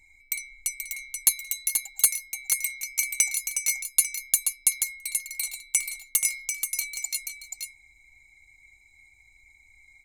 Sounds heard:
cutlery and silverware, dishes and pots and pans, chink and clink, domestic sounds and home sounds, glass